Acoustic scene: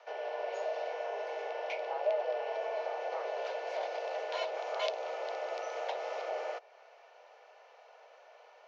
subway